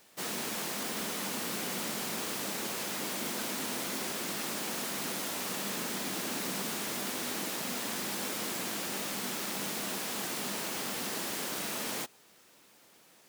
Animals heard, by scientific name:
Chorthippus brunneus